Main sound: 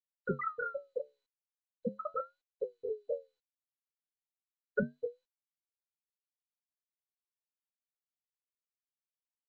cough